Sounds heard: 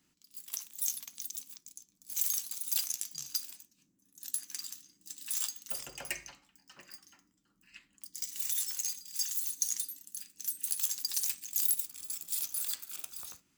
door open close, keychain